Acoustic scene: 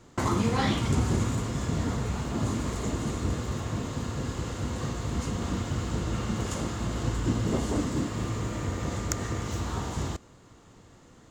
subway